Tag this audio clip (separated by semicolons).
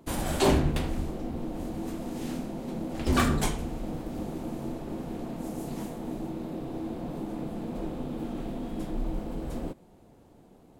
closing; door; Elevator; Metal; open; opening; OWI